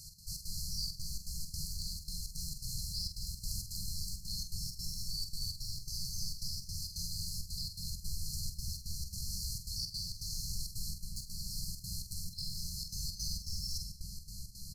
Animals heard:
Indigo Bunting, Ovenbird, Red-eyed Vireo